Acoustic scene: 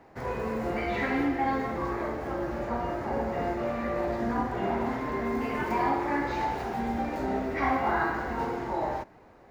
subway station